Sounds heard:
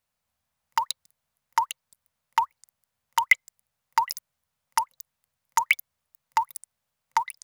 raindrop, drip, water tap and faucet, rain, water, liquid, domestic sounds and home sounds